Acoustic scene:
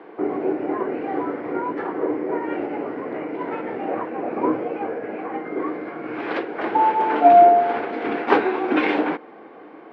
elevator